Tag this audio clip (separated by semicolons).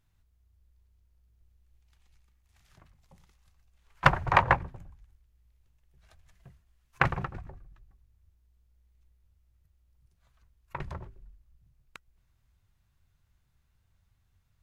field-recording; impact; pallet; wood